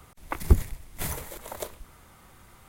Guinea pig is running again
Guinea pig runs in his cage
pet, panska, czech, guineapig, pets, runs, running, loud